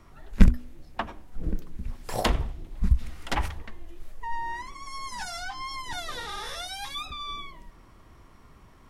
Sonicsnap LGFR Alicia Inès Iman Yuna
Field recording from Léon grimault school (Rennes) and its surroundings, made by the students of CM1-CM2 (years 5).
sonicsnap, France, Rennes